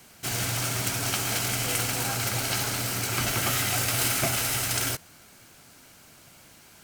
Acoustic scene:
kitchen